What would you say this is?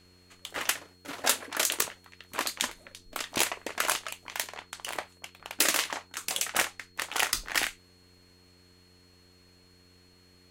Aluminium Cans Crushed
A stereo recording of aluminium beer cans being crushed by two pairs of feet prior to recycling. Rode NT4 > FEL battery pre-amp > Zoom H2 line in.